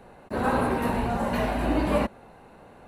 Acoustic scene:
cafe